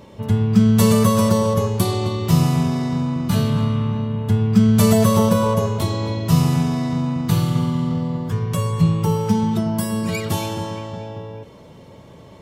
Acoustic Guitar chill intro 120bm
This is a mellow acoustic nylon guitar intro with a bit of delay and reverb recorded at 120bpm
intro, guitar, acoustic, nylon-guitar, delay, 120bpm